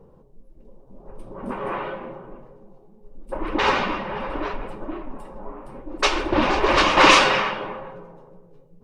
Shaking zinc to create a rumble, similar to thunder. Soft and increasingly loud rumbles.
OWI, Thunder